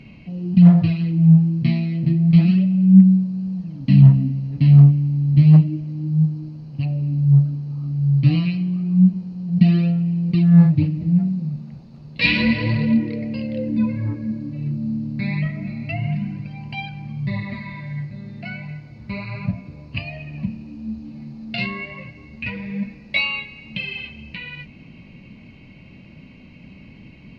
Alex Eliot plays guitar through the amp into the microphone.